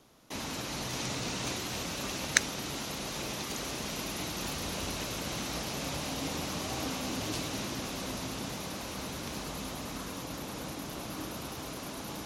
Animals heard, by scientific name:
Tettigonia viridissima